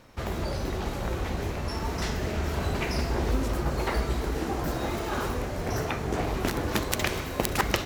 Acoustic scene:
subway station